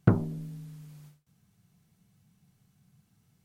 Tape Hand Drum 16
hand, mojomills, tape, drum, lofi, collab-2, vintage, lo-fi, Jordan-Mills